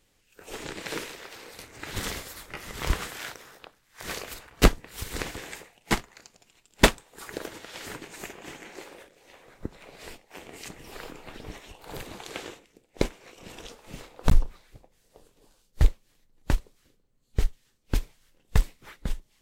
me playing with and unzipping a woven nylon bag(at least i think its nylon). i unzip and zip the bag a few times in this sound. this was recorded at my desk.